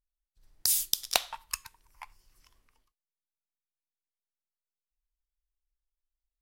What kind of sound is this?
Opening a can
opening a soda can